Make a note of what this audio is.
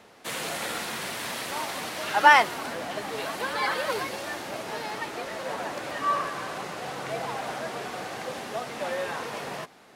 Walking from rain to consumption
Kuala Lumpur fieldrecording
Rain, Malaysia